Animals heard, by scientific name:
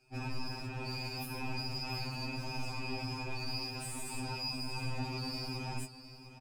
Hapithus saltator